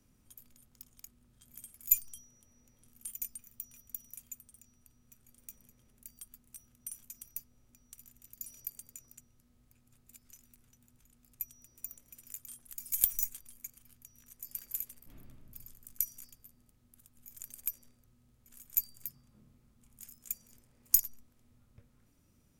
tinkling dog tags